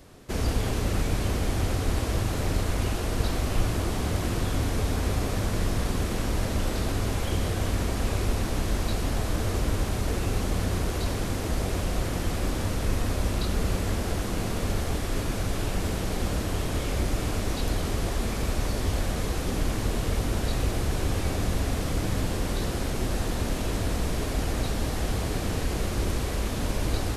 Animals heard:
Red-winged Blackbird